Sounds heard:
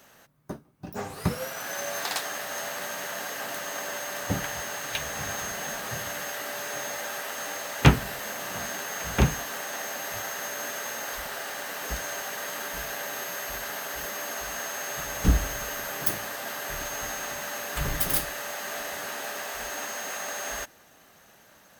vacuum cleaner, wardrobe drawer open close, window open close